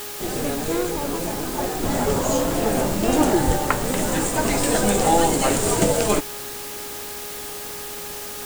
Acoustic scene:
crowded indoor